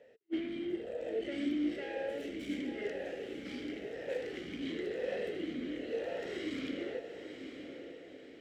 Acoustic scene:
restaurant